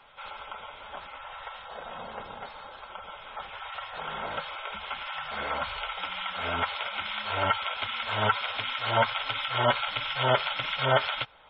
End scratch speed variations
Gramophone End scratch playback manipulation.
antique, antique-audio, End-scratch, mechanical-instrument, Playback-rate, shellac